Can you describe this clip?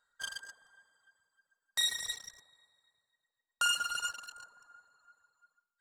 electronic bells
synthesized bells no resonance
electronic, high-pitch